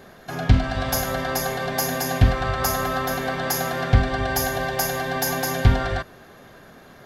A short segment of music with a decidedly Egyptian theme to it. Has a very fast tempo as it was created for an endless runner game.
egyptian, themesong, arabian, music